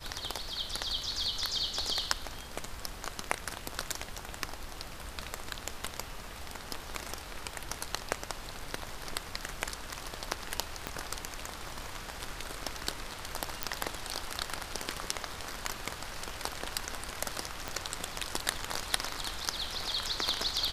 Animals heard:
Ovenbird